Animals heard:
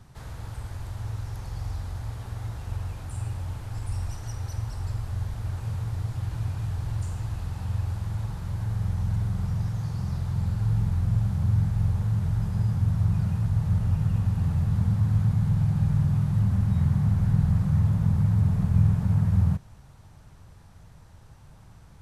Hairy Woodpecker, unidentified bird